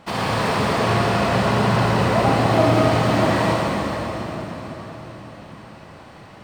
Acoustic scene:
residential area